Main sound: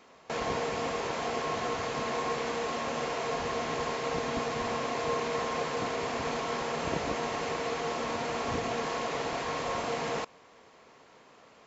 fan